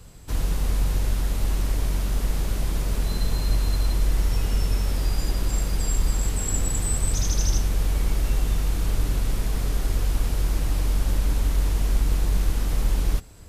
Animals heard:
Golden-crowned Kinglet, Hermit Thrush, White-throated Sparrow